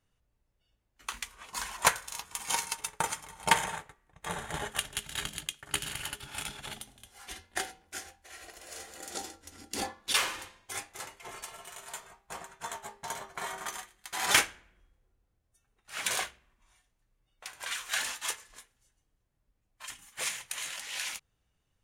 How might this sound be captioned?
sheet metal pieces drag on workshop floor various1
drag, floor, metal, pieces, sheet, various, workshop